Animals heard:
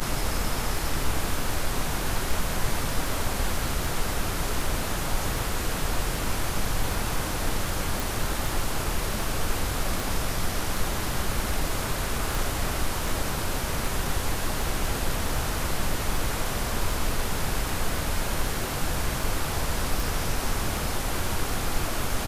Winter Wren